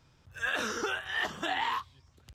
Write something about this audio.
It's a cough.
flu, sneeze, grunt, throat, cough, cold